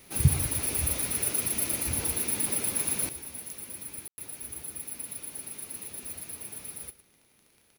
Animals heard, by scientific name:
Tettigonia viridissima